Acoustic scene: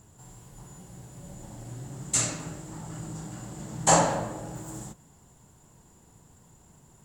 elevator